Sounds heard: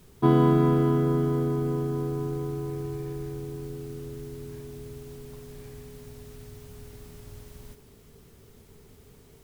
strum, guitar, plucked string instrument, musical instrument, music